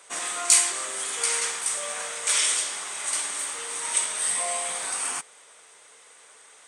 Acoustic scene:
cafe